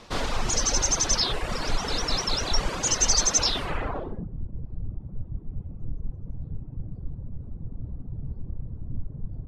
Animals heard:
Dusky Flycatcher, Green-tailed Towhee, MacGillivray's Warbler, Mountain Chickadee, Mountain Quail, Red-breasted Nuthatch